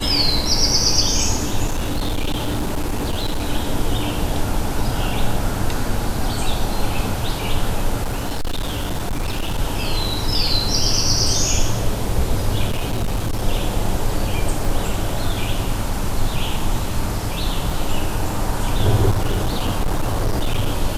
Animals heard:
Black-throated Blue Warbler, Red-eyed Vireo, Scarlet Tanager